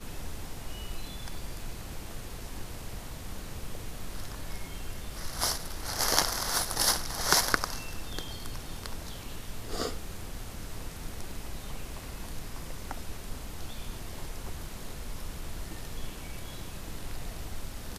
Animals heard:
Hermit Thrush, Red-eyed Vireo